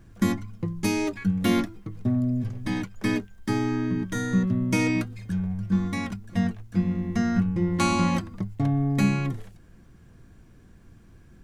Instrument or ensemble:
acoustic guitar